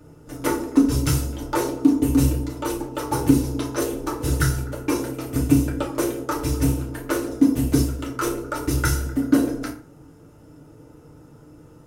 Psychedelic seven percussion loop
A simple 7/8 percussion loop of two frame drums and a bongo drum, with a peculiar "psychedelic" fx feeling (to my taste).
fx, bongo, frame-drum, groove, percussion, loop